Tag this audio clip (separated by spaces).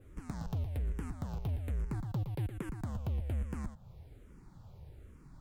distorted happy-hardcore loop synth